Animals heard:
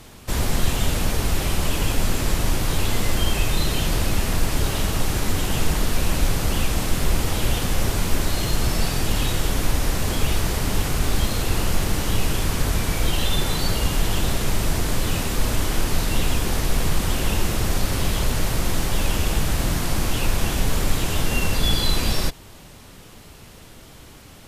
Hermit Thrush, Red-eyed Vireo